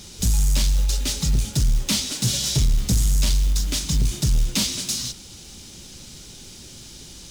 Synths & Amen Break 2 - (90bpm)
Pack: Amen Drum kit by VEXST
Synth Loop 7 - (90bpm)
Synth Loop 6 - (90bpm)